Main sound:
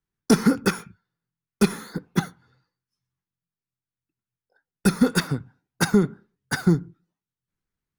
cough